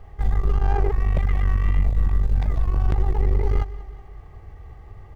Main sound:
mosquito